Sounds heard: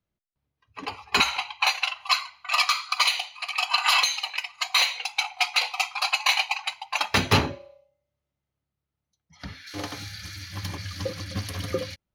cutlery dishes, running water